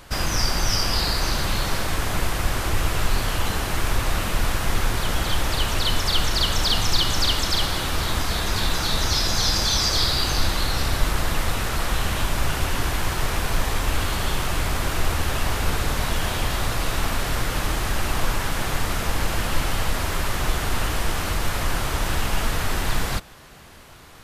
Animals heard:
Louisiana Waterthrush, Ovenbird, Red-eyed Vireo